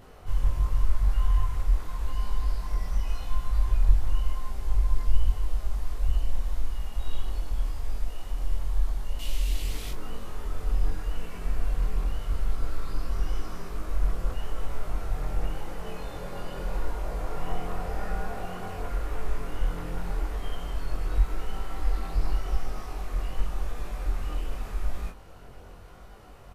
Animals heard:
Hermit Thrush, Northern Parula